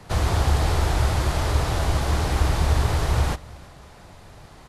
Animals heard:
unidentified bird